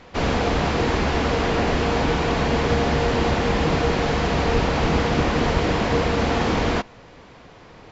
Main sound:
fan